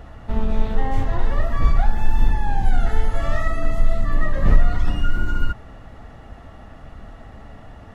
Violin player in suburban train Moscow - Petushki, OMNI mics
Street musician plays violin in a wagon of riding suburban train on Moscow-Petushki route.
Recorded with Roland R-26's internal mics.
street-musician, Moscow, wagon, field-recording, Russian, railway, suburban-train, ambience, crowd, street-music, train-ride, Russia, ride, Petushki, musician, train, violin